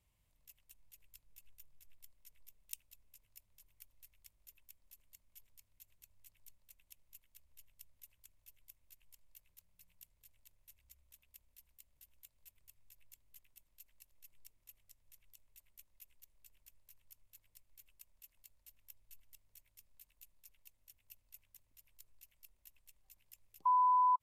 Clockwork Timer 01
Clockwork mechanism ticking type 1. Unedited sound.
bomb, clock, clockwork, escapement, machine, mechanism, tic, tick, ticking, time, timepiece, timer, watch